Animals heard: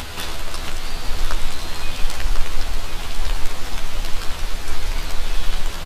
Eastern Wood pewee